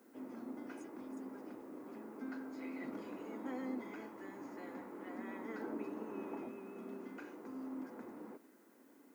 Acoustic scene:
car